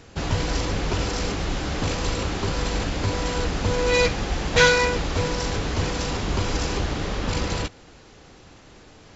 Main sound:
slide rail